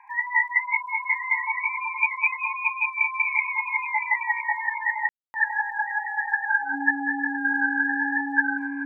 Sequences loops and melodic elements made with image synth. Based on Mayan graphical chart.